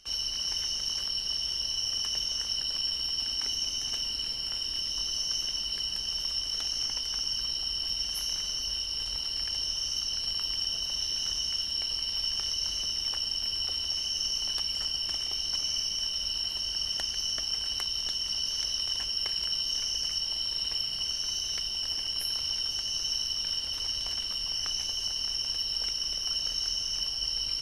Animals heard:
White-eared Ground-Sparrow